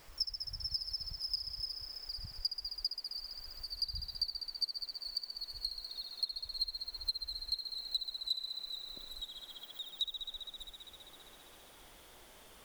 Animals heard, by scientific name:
Eugryllodes escalerae